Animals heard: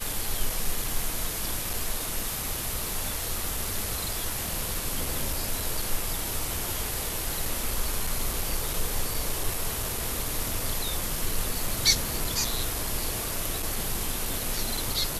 Eurasian Skylark, Hawaii Amakihi, Warbling White-eye